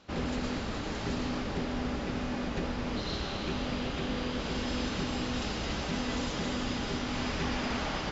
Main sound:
slide rail